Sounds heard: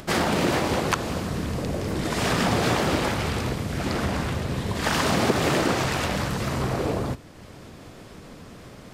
waves and surf, ocean, water